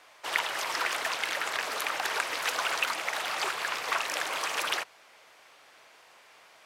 This is a small river near where I live, When I recorded this I was under a noisy bridge so I decided to reduce the noise a little and I came up with a quiet gentle stream of water. Enjoy!
bubbling, flowing, river, stream, water